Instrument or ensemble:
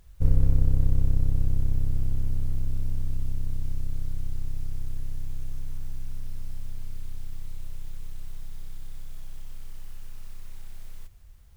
fm piano